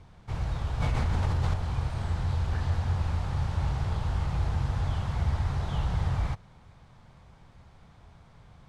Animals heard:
Northern Cardinal